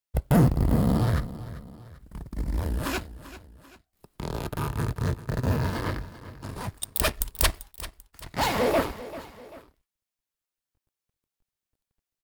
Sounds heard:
zipper (clothing), domestic sounds and home sounds